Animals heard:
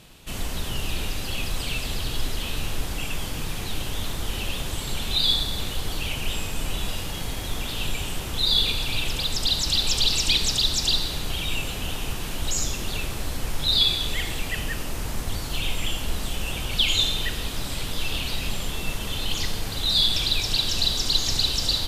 American Robin, Blue-headed Vireo, Hermit Thrush, Ovenbird, Red-eyed Vireo, Unknown